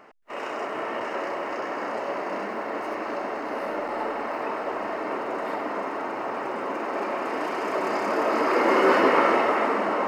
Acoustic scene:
street